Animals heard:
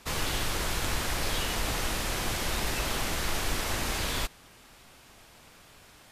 Red-eyed Vireo